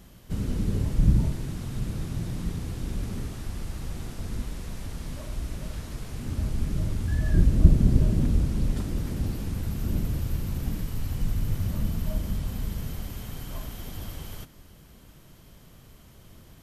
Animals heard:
Long-tailed Manakin